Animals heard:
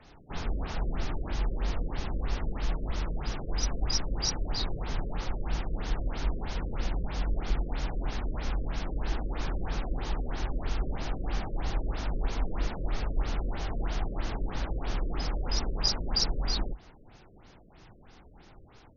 Yellow-rumped Warbler